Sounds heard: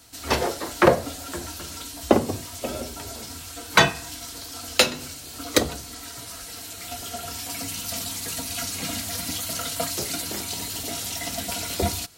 cutlery dishes, running water